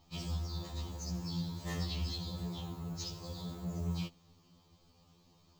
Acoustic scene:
residential area